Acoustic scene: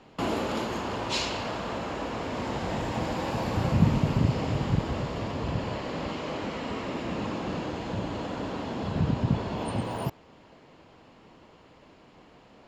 street